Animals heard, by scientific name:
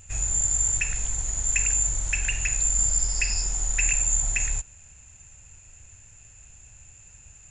Leptodactylus podicipinus